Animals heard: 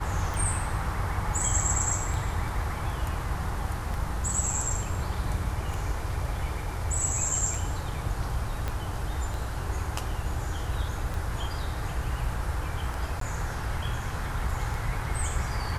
Black-capped Chickadee, Northern Cardinal, unidentified bird